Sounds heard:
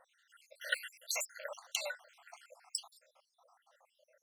fart